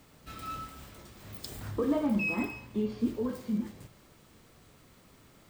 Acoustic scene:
elevator